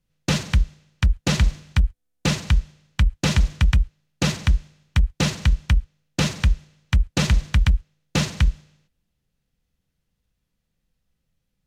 Neon Beat
122 bpm